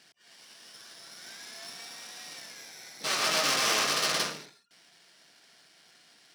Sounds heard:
drill, power tool, tools